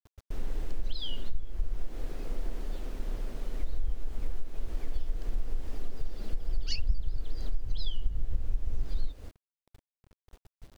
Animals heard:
Hawaii Amakihi